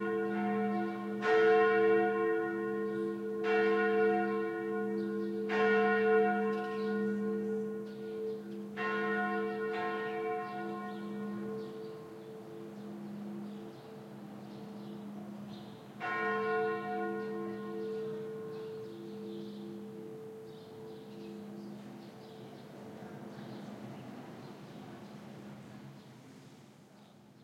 I recorded this sound at 12 o'clock on the dot in front of a church in a smaller part of town.